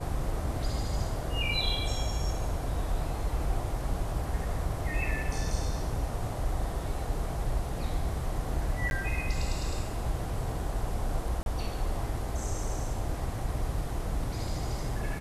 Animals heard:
Wood Thrush